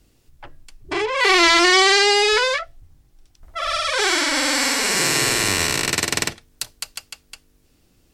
Squeaky Door Hinge
A very squeaky door being open and closed in a recording booth, kind of spooky sounding
Recorded with the nearest mic (a dynamic Shure microphone, model unknown) with some noise removal applied afterwards.